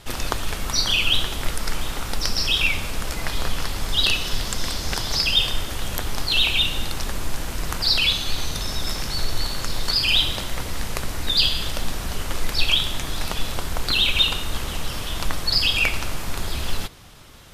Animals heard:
Indigo Bunting, Ovenbird, Red-eyed Vireo, Wood Thrush